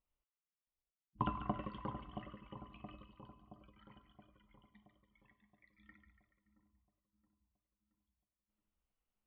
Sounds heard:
fill (with liquid), liquid